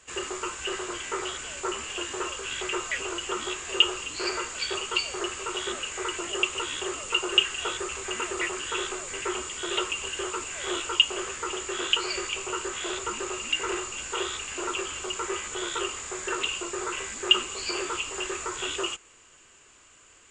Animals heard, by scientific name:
Boana bischoffi, Boana faber, Dendropsophus minutus, Leptodactylus latrans, Physalaemus cuvieri, Sphaenorhynchus surdus